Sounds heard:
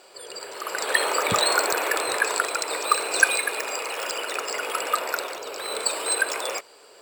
water, bird, wild animals, animal